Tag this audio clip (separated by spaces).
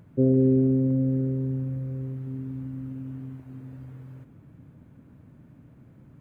flickr kayageum pluck string zither guzheng acoustic zheng kayagum koto